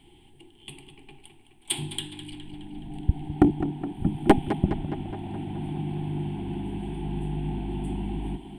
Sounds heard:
microwave oven, domestic sounds and home sounds